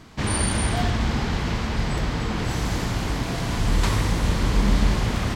PARIS TRAFFIC AND FTS
Crowds of tourists recorded by the side of Notre Dame in Paris.
crowd, footsteps, paris, traffic